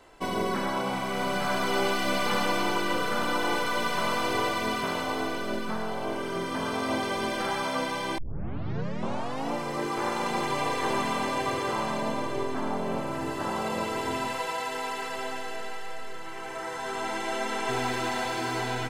Keys and pads, made on Music Maker virtual synthesizer with midi files. Pads repeat three times with a different harmony of keys and pads each time. A touch of disharmony for tension in C major with e and a minor.